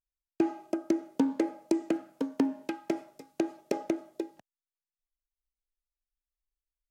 JV bongo loops for ya 1!
Recorded with various dynamic mic (mostly 421 and sm58 with no head basket)
Unorthodox, loops, tribal